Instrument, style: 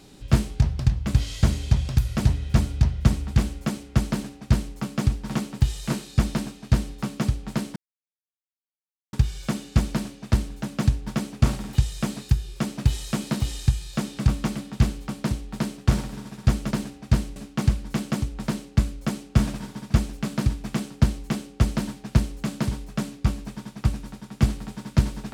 drum kit, jazz